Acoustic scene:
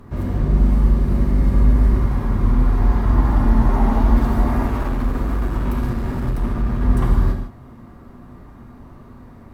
car